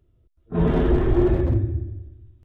Another incredible dinosaur roar I formed from a ...... sneeze! The 101 Sound Effects Collection.